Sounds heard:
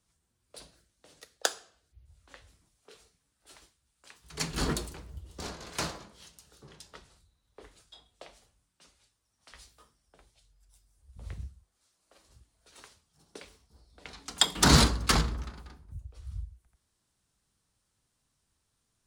footsteps, light switch, window open close